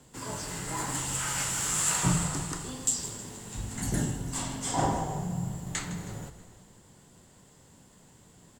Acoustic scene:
elevator